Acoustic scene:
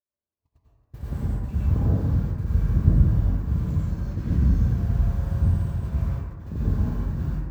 park